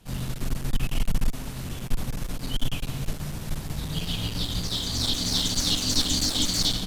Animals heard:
Ovenbird, Red-eyed Vireo